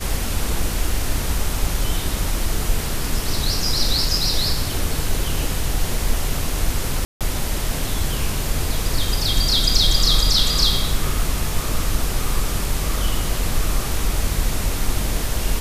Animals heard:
American Crow, Blue-headed Vireo, Common Yellowthroat, Ovenbird